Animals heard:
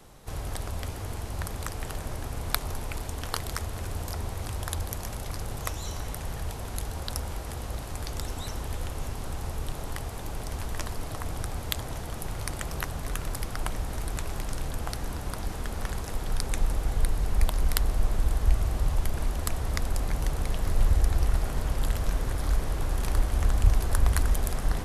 American Robin